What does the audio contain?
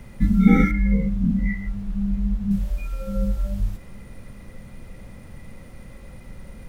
Bonks, bashes and scrapes recorded in a hospital at night.
hospital, percussion